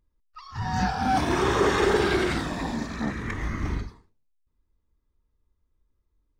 A monster roaring.
Source material recorded with either a RØDE Nt-2A or AKG D5S.